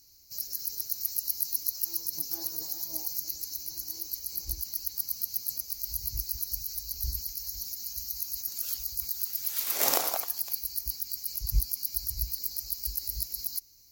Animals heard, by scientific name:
Decticus albifrons